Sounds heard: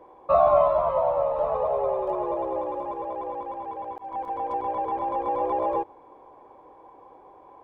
ringtone, telephone, alarm